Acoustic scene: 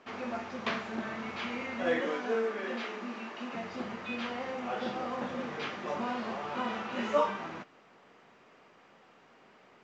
cafe